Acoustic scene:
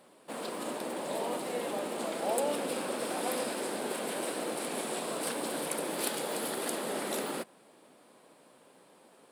residential area